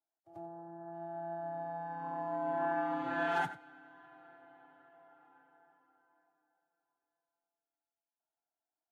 Movie Short Swell
I made this sound on my way to college!
Really easy movie sound! made with 3 reverse instruments layered and processed!
More coming up!
boom, cinematic, movie, reverse, swell, title, trailer, transition